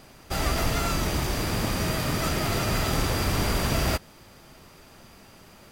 Evening in the interior of Minas Gerais, Brazil.
Mosquitoes and light rain with thunderstorms.
belo-horizonte, brasil, brazil, cachoeiras, countryside, field-recording, minas-gerais, Mosquitoes, nature, rain, rio-acima, rural, tangara, thunderstorm